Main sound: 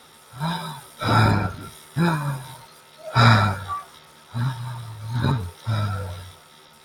sigh